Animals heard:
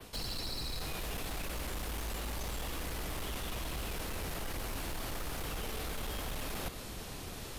Blackburnian Warbler, Pine Warbler, Red-eyed Vireo